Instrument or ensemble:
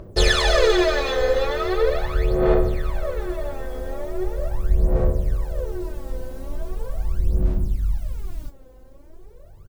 clash cymbals